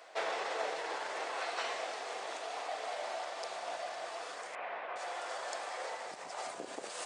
A field recording at Parliament station in Melbourne, Victoria. You can hear an Xtrapolis train depart